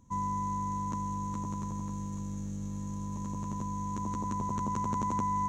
Message 1-3 are captured by NASA, but recently even other countries have registered very strong, but short signals. The receivers are Masers and the frequencies are in the higher GigaHz range. Message4 was from Russia.
masers, mystery, NASA, radio, Space, telescope